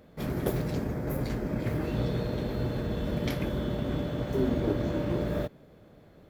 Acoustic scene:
cafe